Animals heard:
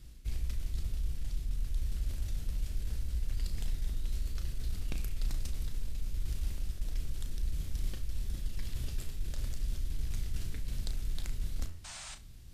Eastern Wood pewee, Veery